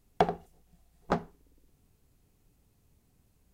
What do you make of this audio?
putting tray
dishes, dinner, put, lunch, kitchen, eating, plate, tray, table, putting